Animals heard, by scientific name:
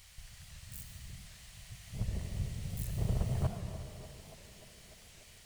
Chorthippus brunneus